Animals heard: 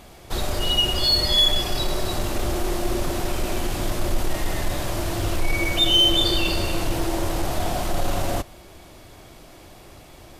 Hermit Thrush, Ovenbird